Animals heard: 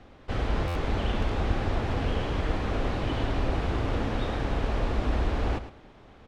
Red-eyed Vireo